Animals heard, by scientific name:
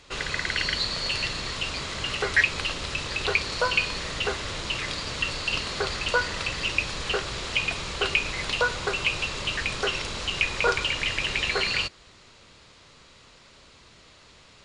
Boana bischoffi, Boana faber, Elachistocleis bicolor, Sphaenorhynchus surdus